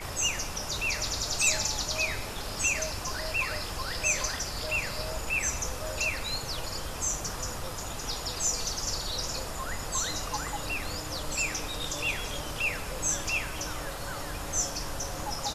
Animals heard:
Variable Sunbird